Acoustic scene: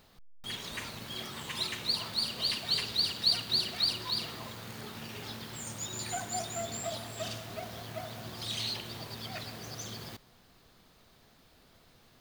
park